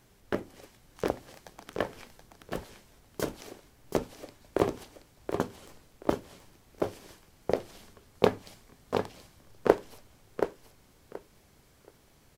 lino 14a lightshoes walk
Walking on linoleum: light shoes. Recorded with a ZOOM H2 in a basement of a house, normalized with Audacity.
walking, steps, walk, step, footsteps, footstep